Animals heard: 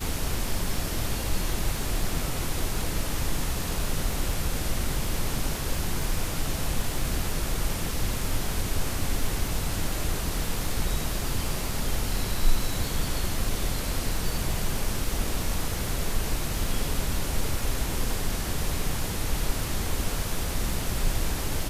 Winter Wren